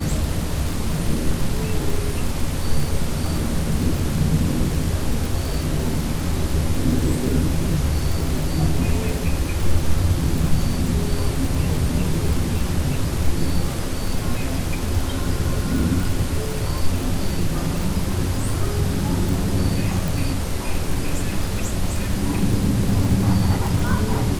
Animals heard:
Colombian Chachalaca